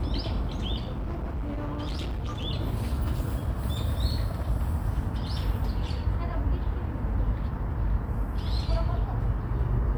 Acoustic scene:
park